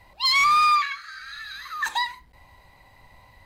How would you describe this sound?
weird whine
whining, probably after losing a game
girl, whimper, whine